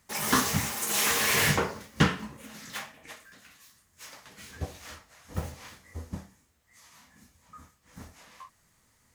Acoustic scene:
restroom